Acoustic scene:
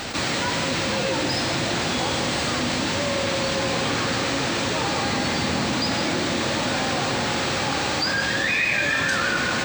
park